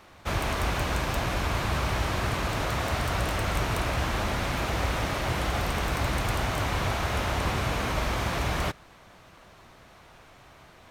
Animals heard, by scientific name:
Platypedia putnami